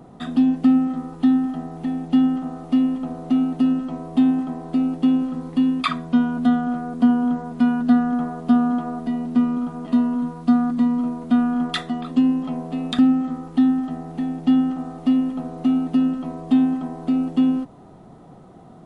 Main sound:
guitar